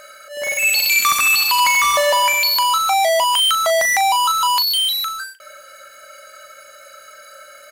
Retro Melodic Tune 12 Sound
High tone melodic tune useful for retro scenes with bells.
Thank you for the effort.
Chiptune, game, computer, loop, melody, tune, original, 8bit, retro, sample, sound, effect, school, old, melodic, cool